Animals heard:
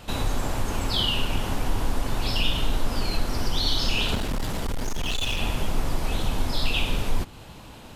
Black-capped Chickadee, Black-throated Blue Warbler, Blackburnian Warbler, Red-eyed Vireo